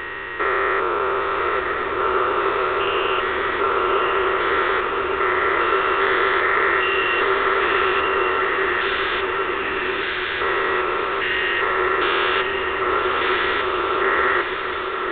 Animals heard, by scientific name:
Boana faber, Dendropsophus minutus, Scinax perereca, Sphaenorhynchus surdus